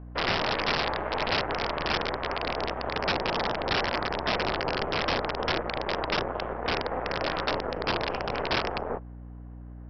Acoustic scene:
cafe